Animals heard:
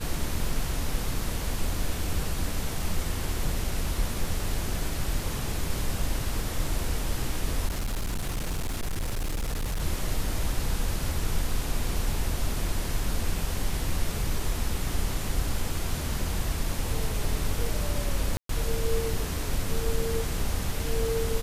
Mourning Dove